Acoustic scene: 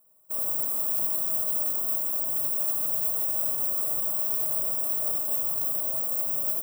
restroom